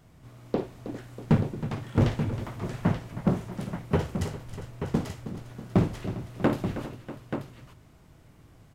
Walking (Footsteps)
Walking on a wood floor.
walk, footsteps, floor, foot, walking, shoes, feet, sound